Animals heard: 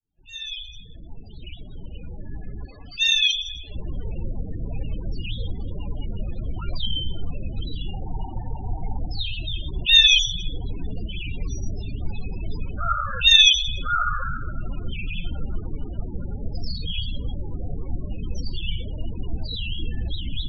American Crow, Blue Jay, Blue-headed Vireo, Northern Flicker, Ovenbird, Red-eyed Vireo